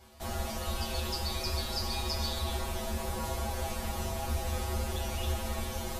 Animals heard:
Ovenbird, Red-eyed Vireo